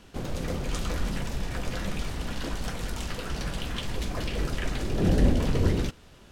Thunderstorm in Phoenix Arizona. The rain from the roof is being collected in a large plastic container, which is why its so loud. Recorded on an Edirol R4 using Rode NT4.